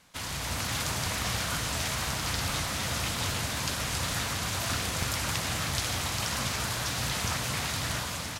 Stereo recording from multiple spots of about 8-9 tracks of rain, recorded with a Rode NT1 at various points in around my house near windows and out my garage (probably not the best idea using a condenser mic to do this but it was after I stopped recording a song due to the rain). There's too many synths and not enough ambiances and SFX here so I figured I'd contribute.
concrete, heavy-rain, oregon-rain, outdoors, rain, stereo